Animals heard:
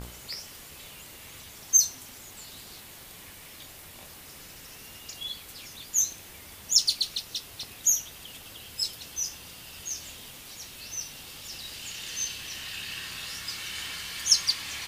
Baglafecht Weaver, Speckled Mousebird